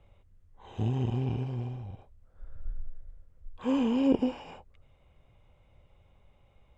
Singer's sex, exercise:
male, long tones